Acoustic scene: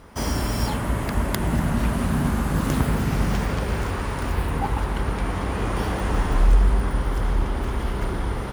bus